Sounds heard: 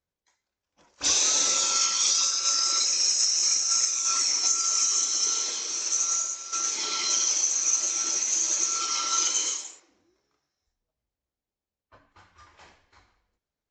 vacuum cleaner